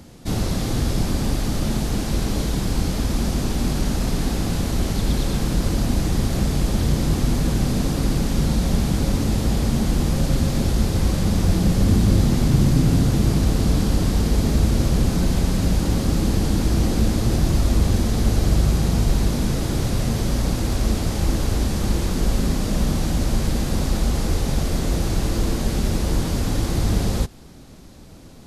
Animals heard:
American Goldfinch